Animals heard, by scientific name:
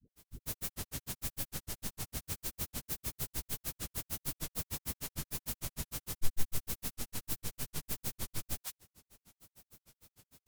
Poecilimon luschani